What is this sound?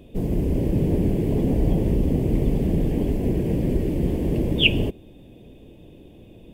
Purple Martin at San Carlos
progne-subis, purple-martin